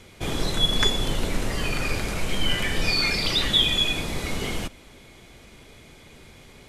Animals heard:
Iiwi